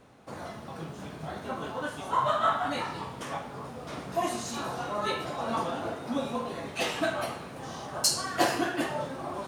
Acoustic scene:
crowded indoor